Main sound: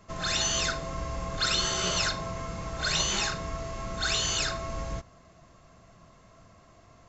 slide rail